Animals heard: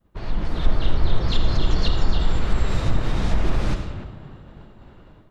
Golden-crowned Kinglet, Ovenbird, Winter Wren